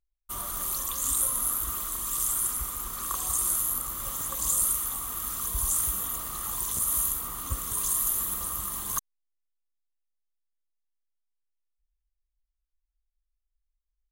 an effervescent tablet in a glass with water. Zoom H1 recorder